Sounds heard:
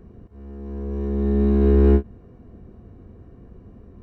bowed string instrument, musical instrument, music